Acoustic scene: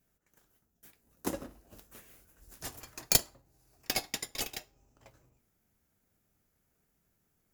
kitchen